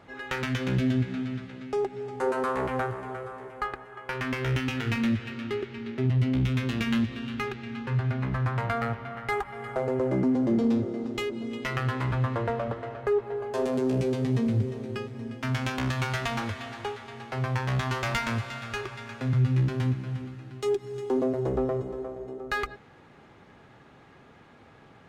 Nice full spectrum sound for electronic music made in ablton
ableton, ambient, electronic, space, sylenth